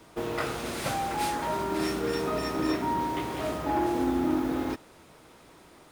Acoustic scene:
crowded indoor